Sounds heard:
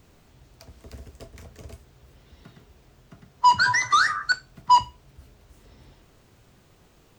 keyboard typing, phone ringing